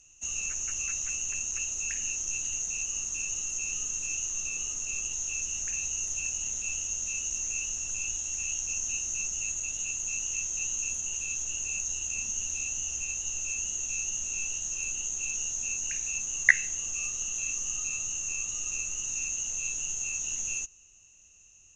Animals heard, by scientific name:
Leptodactylus podicipinus, Pithecopus azureus